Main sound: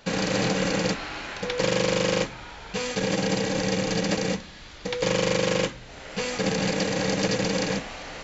slide rail